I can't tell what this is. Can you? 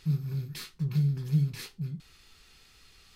Loop2 010 Nasal (120bpm)
I recorded myself beatboxing with my Zoom H1 in my bathroom (for extra bass)
This is a nasal beat at 120bpm.
120bpm, aggressive, bassy, beatbox, boomy, Dare-19, loop, nasal, percussion, rhythm, rhythmic